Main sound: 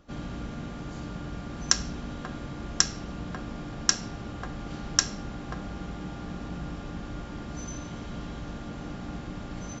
valve